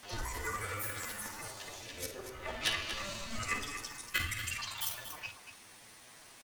grainy season cut
Asian percussion texture send through a grain twister constructed with Reaktor 5 - the result send through a multi tap delay which was recorded as an Audio file and reversed and then added to the original grains.